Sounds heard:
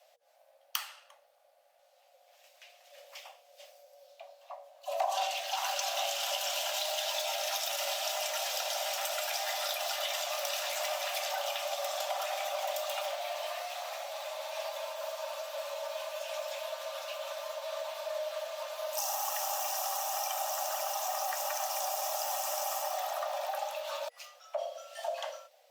footsteps, light switch, phone ringing, running water, toilet flushing